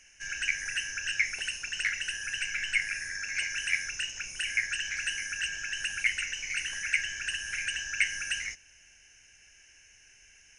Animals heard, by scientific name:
Leptodactylus podicipinus, Pithecopus azureus